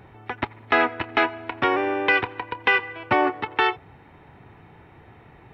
D, E and G
guita, guitar, guitar-chords, rhythm-guitar